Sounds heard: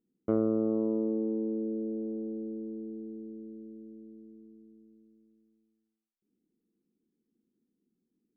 bass guitar, guitar, plucked string instrument, musical instrument, music